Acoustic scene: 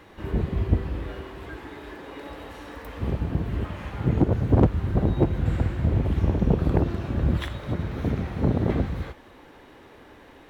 subway station